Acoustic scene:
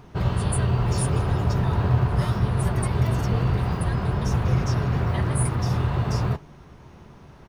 car